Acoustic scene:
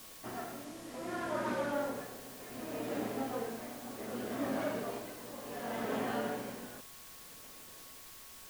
crowded indoor